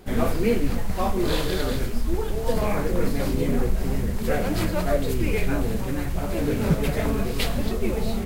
Waiting in a cue
The magnificent New Town Hall was built at the beginning of the 20th century. To take the diagonal lift up in the dome and enjoy the views of Hanover, you have to wait sometimes, in this case s.th. like 30 minutes, some of this waiting I recorded with the Soundman OKM II studio and their DR-2 recorder.
Don’t miss the large city models on display in the main hall showing how Hanover has changed through time.
rathaus, atmosphere